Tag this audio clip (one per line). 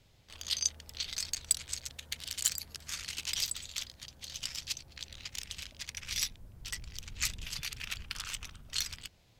OWI
Shells